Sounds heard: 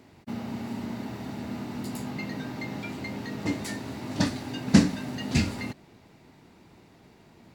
footsteps, phone ringing